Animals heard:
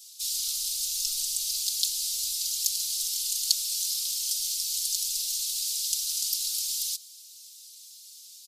American Crow